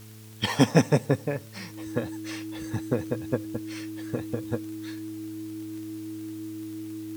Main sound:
laughter